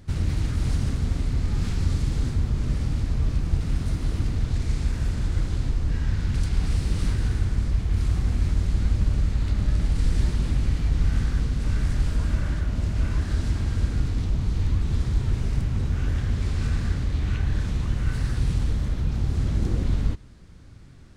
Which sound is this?
brisk wayside at harbor in Hamburg at the Elbe.
Wegesrand in Hamburg, Övelgönne an der Elbe